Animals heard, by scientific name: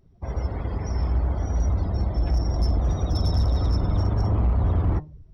Xenogryllus marmoratus